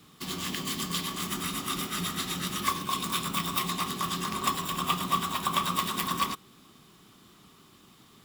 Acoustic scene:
restroom